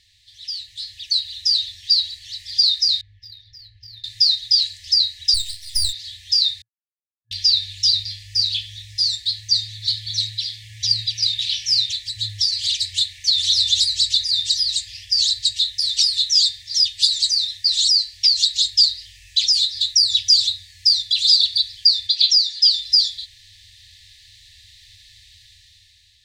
This was recorded on a small sony dictation recorder called the ICD-UX560F with it's built-in mic. The scene used was the "The Auto Rec" with the mic Sensitivity at medium.
The original recording was separated into two parts. Hopefully this will be use.